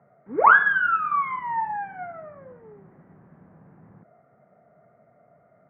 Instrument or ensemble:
siren